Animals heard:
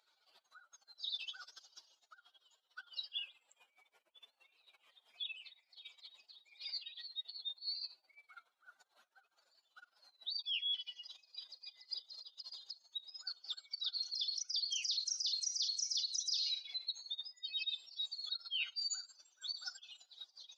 American Crow, Black-and-white Warbler, Black-throated Blue Warbler, Ovenbird, Red-eyed Vireo, Rose-breasted Grosbeak, Winter Wren, Wood Thrush